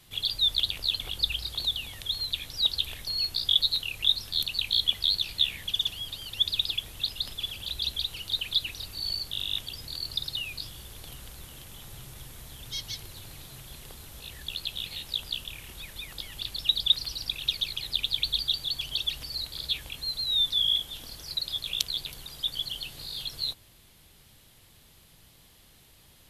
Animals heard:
Eurasian Skylark, Hawaii Amakihi